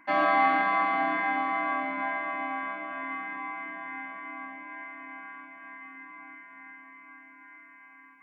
Sinister ambient sound with a lot of reverb and some dramatic background melody.
Gothic, dramatic